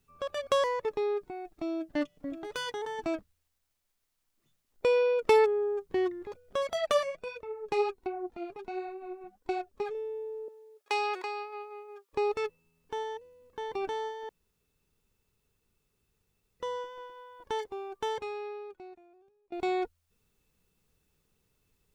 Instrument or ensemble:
acoustic guitar